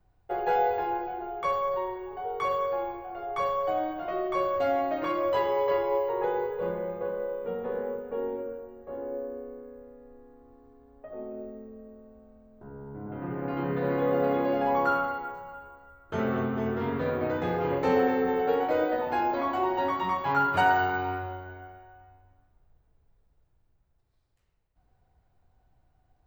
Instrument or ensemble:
solo piano